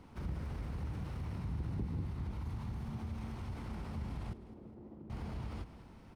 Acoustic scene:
street